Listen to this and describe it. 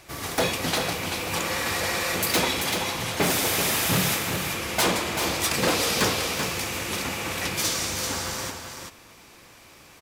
die, industrial, machine, factory, field-recording, metal, processing